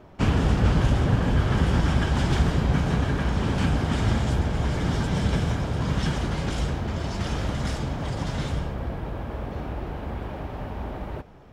Field recording of train sounds
field-recording, railway, train